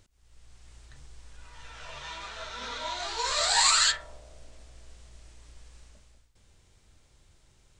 bass guitar pitch
running a coin up and down on a bass guitar string (pitch manipulated)
bass, guitar, manipulated, MTC500-M002-s14, pitch